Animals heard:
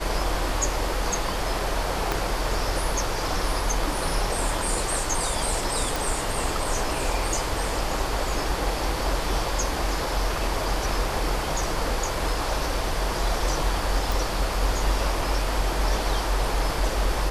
White-eared Ground-Sparrow